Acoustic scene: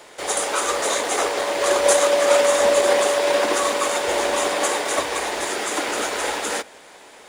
restroom